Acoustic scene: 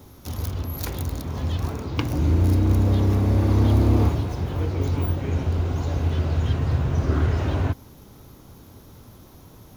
residential area